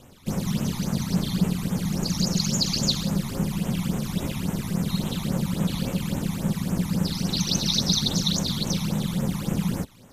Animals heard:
Chestnut-sided Warbler, Red-eyed Vireo